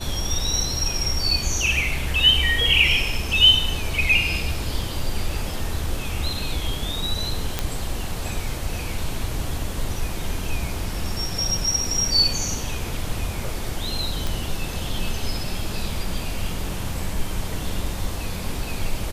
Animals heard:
American Robin, Black-throated Green Warbler, Eastern Wood pewee, Tufted Titmouse, Winter Wren